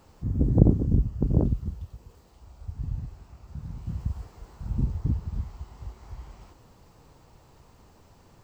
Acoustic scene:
residential area